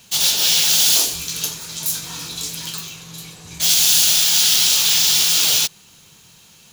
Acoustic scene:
restroom